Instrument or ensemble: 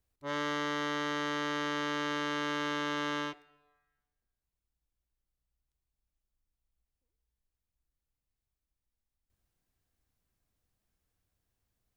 accordion